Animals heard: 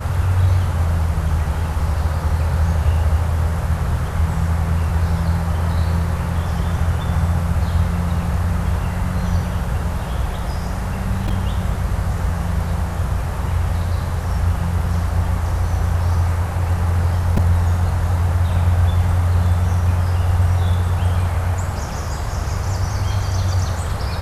Gray Catbird, Ovenbird